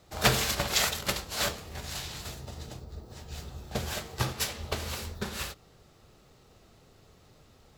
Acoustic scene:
restroom